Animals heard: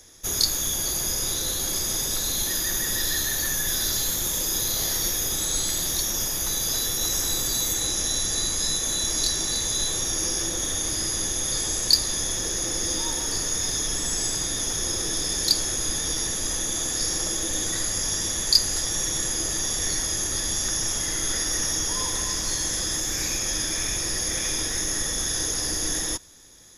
Black-fronted Nunbird, Buff-throated Woodcreeper, Collared Forest-Falcon